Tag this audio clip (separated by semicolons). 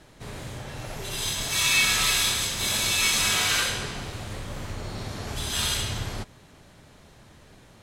ambiance; ambience; constructing; field-recording; street